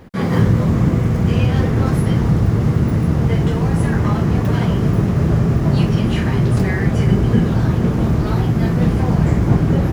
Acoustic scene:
subway